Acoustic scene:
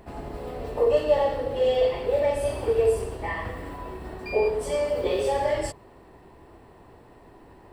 elevator